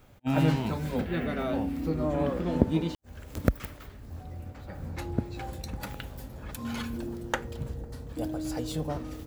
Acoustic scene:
restaurant